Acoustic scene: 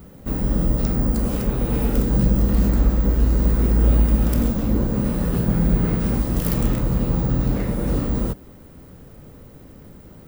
elevator